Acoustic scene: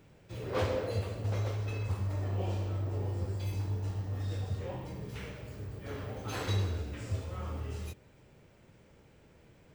cafe